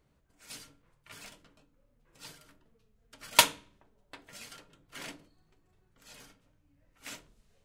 metal heavy dungeon prison door hatch open close slide squeak various int perspective on offmic +bg voices Logandan hostel kitchen
close, door, hatch, heavy, open, squeak